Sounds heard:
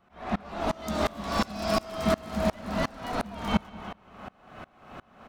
crowd, human group actions